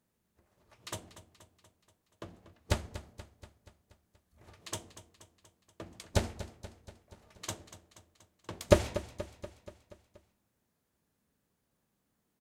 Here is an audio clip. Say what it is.
Multiple takes on opening and closing an oven door.
A pair of Sennheiser ME64s into a Tascam DR40.
close, closing, door, open, opening, oven